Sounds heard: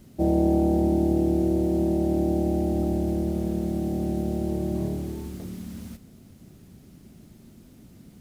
piano, keyboard (musical), musical instrument, music